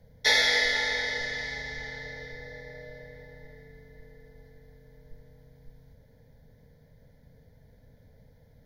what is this
Individual percussive hits recorded live from my Tama Drum Kit